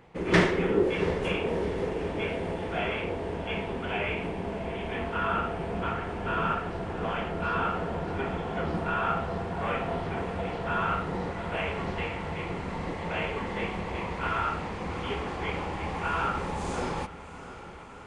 Inside a crowded subway (metro) in Vienna, Austria
Inside a crowded subway (metro) train in Vienna, Austria. Route from "U6 Meidling" station to "U6 Westbahnhof" station. Several stops with announcements, train ambience, people talking. XY recording with Tascam DAT 1998, Vienna, Austria